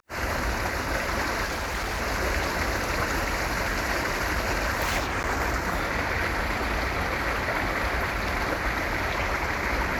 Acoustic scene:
park